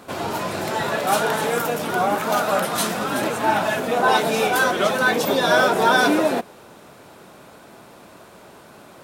Field recording of a large marketplace in Sao Paulo, Brazil.